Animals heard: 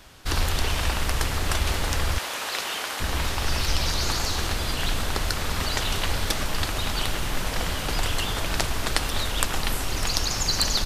Chestnut-sided Warbler, Red-eyed Vireo